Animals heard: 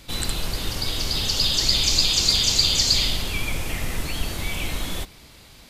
Eastern Wood pewee, Ovenbird, Red-eyed Vireo, Rose-breasted Grosbeak, Veery